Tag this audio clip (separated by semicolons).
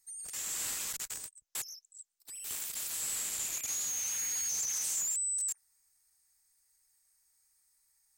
neural-network; glitch; digital; random; harsh; noise; lo-fi